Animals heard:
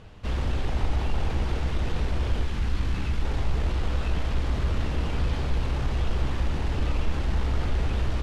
Hairy Woodpecker, Red-eyed Vireo